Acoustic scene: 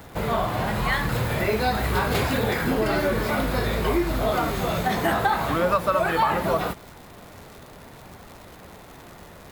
restaurant